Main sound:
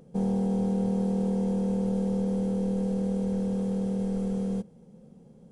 piano